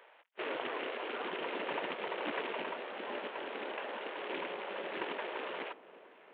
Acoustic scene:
bus